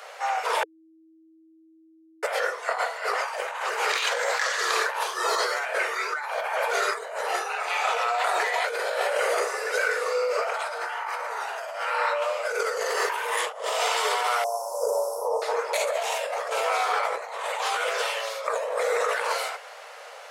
Zombie Group 8A
Multiple people pretending to be zombies, uneffected.